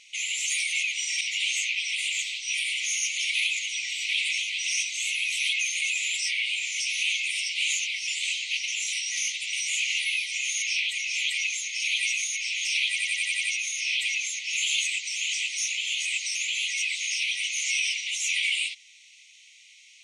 metasynth bugnite
Ah Metasynth! What once was a voice saying "Welcome to..." has become a swampy backdrop of synthesized...birds? frogs? bugs? Sounds good dropped an octave too. Have as much fun using it as i did making it! ~leaf